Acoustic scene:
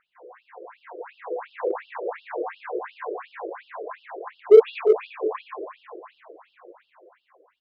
elevator